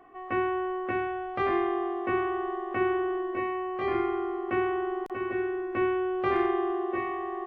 A simple piano melody created for the Music Stock of CANES Produções.
It's an easy-to-edit loop, suspenseful melody, can fit a thrilling dark scene, but may fit better inside a game.
Gothic, anxious, background-sound, bogey, creepy, drama, dramatic, fear, film, game, haunted, hell, horror, macabre, nightmare, phantom, piano, scary, sinister, spooky, suspense, terrifying, terror, thrill, weird